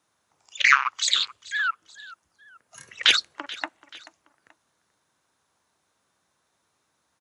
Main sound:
bird chirp